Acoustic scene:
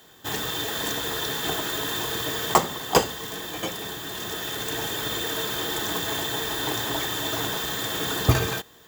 kitchen